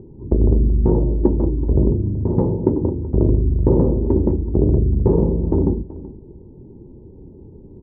beat variations, three drums, own designs
prototypes, drum, experimental, music